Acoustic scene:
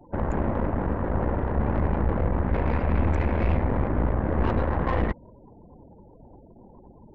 park